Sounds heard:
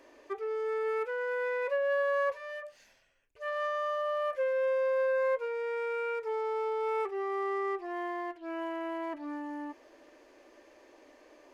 wind instrument and woodwind instrument, musical instrument, music